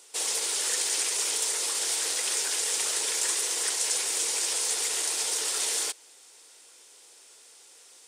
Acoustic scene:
restroom